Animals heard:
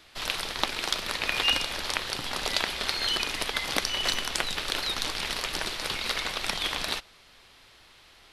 Iiwi